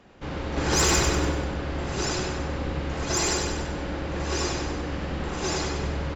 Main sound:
slide rail